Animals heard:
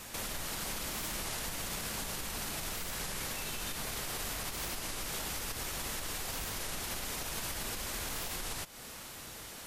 Swainson's Thrush